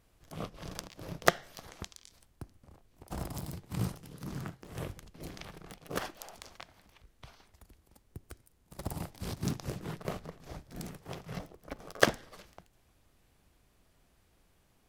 I'm cutting bread with a bread knife
bread, cut, cutting, edible, food, kitchen, knife, seed, seeds, slice, slicing, work